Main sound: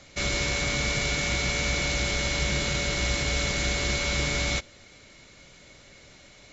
pump